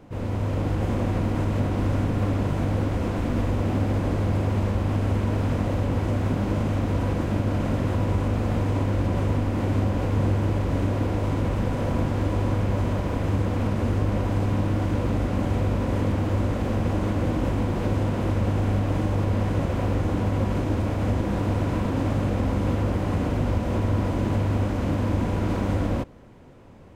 Laundry room ambiance: Complex communal laundry room ambiance containing tumble dryer. Recorded with a Zoom H6 recorder using a stereo(X/Y) microphone. The sound was post-processed in order to cut out spikes in tone.
Ambiance, Ambient-sound, Laundry-room, OWI, Room, Room-tone